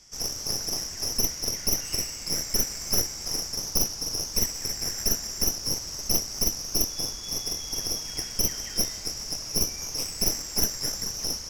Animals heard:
Amazonian Grosbeak, Buff-breasted Wren, Cinnamon-throated Woodcreeper, Hauxwell's Thrush, unidentified bird